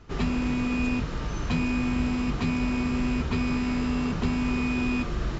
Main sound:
slide rail